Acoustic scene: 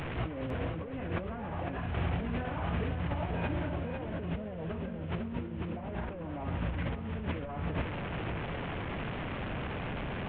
restaurant